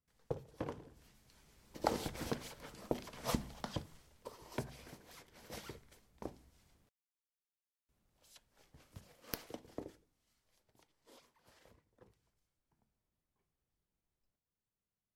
ceramic 15d darkshoes onoff
Putting dark shoes on/off on ceramic tiles. Recorded with a ZOOM H2 in a bathroom of a house, normalized with Audacity.
steps, footsteps